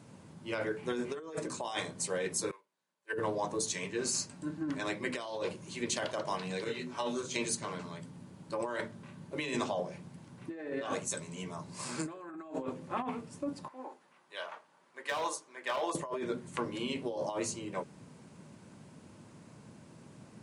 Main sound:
speech